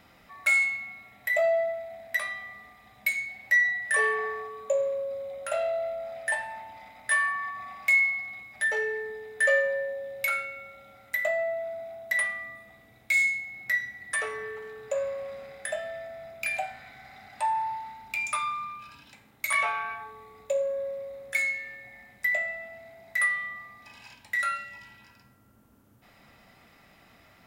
20160619 music.box.37
Noise of winding up, then a music-box plays a - slightly out of tune - version of the Lourdes Hymn. Sennheiser MKH 60 + MKH 30 into Shure FP24 preamp, Tascam DR-60D MkII recorder. Decoded to mid-side stereo with free Voxengo VST plugin.
At first I thought it was a Fatima hymn but I was wrong.
melancholy, music-box, hymn, mechanical-instrument, toy, catholic, musical, winding, historical, sound-museum, church, jingle, antique, old